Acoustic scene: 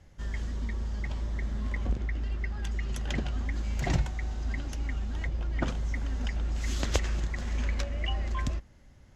car